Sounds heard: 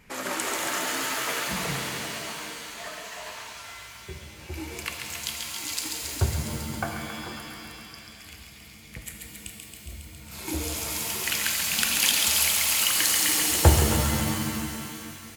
running water, toilet flushing